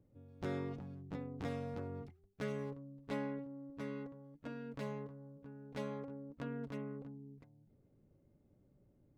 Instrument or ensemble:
acoustic guitar